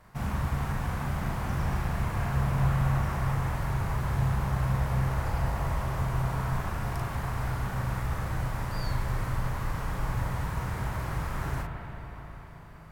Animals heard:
Blue Jay